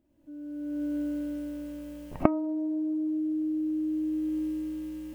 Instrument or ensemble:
electric guitar